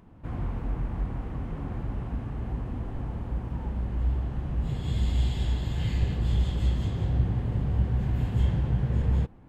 180515 al. wielkopolska ambience
18.05.2015: around 10.30 p.m. Fieldrecording made on Al. Wielkopolska in Poznań (Poland). Near of the tramway flyover. Noise of traffic (cars, passing by trams). Recoder: zoom h4n with internal mics.
ambiance, cars, fieldrecording, noise, poland, pozna, road, traffic, trams